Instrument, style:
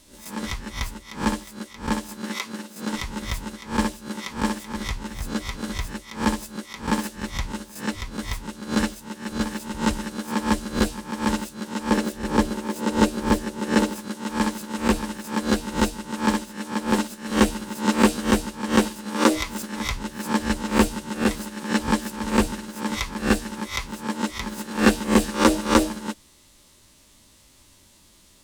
drum kit, latin